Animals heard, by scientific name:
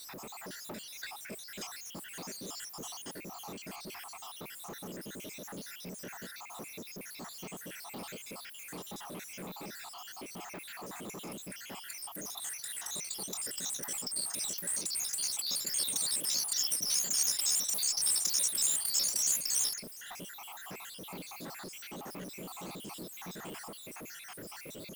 Chorthippus mollis